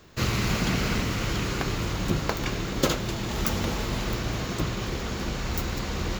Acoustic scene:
street